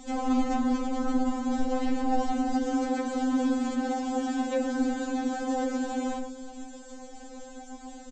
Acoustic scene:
subway